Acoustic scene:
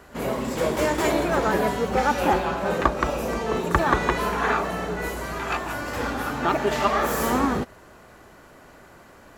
cafe